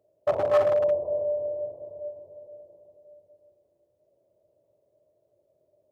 Sth. Hit by heavy hammer
deep, echoing, Heavy-hammer